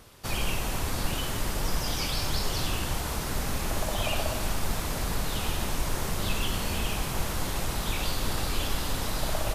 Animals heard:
Chestnut-sided Warbler, Red-eyed Vireo